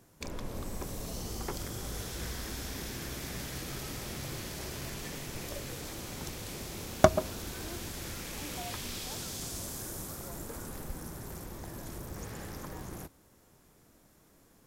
Opening a fanta can and pouring it.
bubbles, coca, coke, bar, fanta, drink, ice